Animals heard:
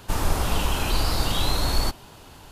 Eastern Wood pewee, Red-eyed Vireo